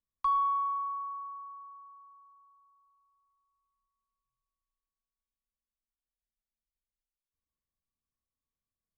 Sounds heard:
mallet percussion, percussion, musical instrument, music